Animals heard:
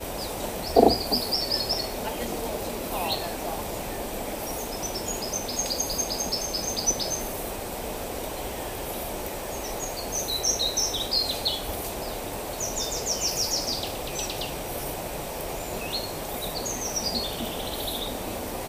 Brown Woodland-Warbler